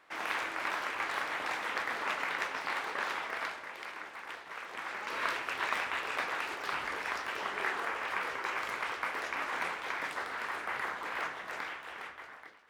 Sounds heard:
applause, cheering, human group actions